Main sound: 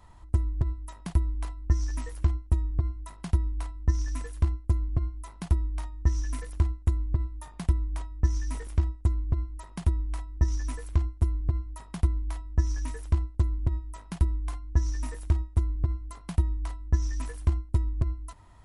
cowbell